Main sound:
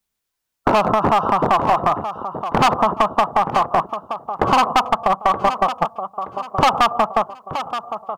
laughter